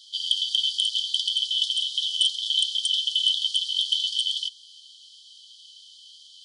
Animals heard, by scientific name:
Boana faber, Physalaemus cuvieri, Scinax perereca, Sphaenorhynchus surdus